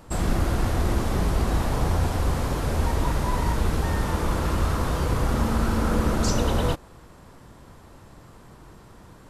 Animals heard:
Hoffmann's Woodpecker